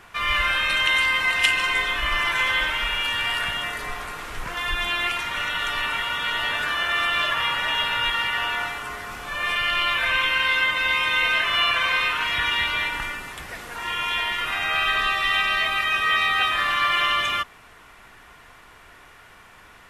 after the may mass120510
12.05.2010: 21.00, Powstancza street, Wilda district in the city of Poznan. The sound of the Mother of God hymn played the trumpet. There was just after the end of May Mass in the Church of Maryi Królowej on the Rynek Wildecki street (Wilda district in Poznan/Poland). I was recording that sound two streets down from the church.
field-recording, trumpet, poznan, poland, religious-sounds, wilda, may-mass, street